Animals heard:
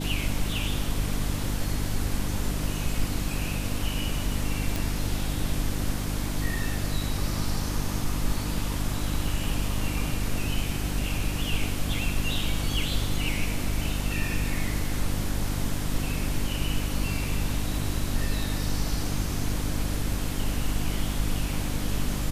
American Robin, Black-throated Blue Warbler, Blue Jay, Eastern Wood pewee, Scarlet Tanager